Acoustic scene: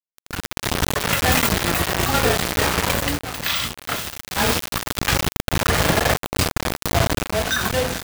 restaurant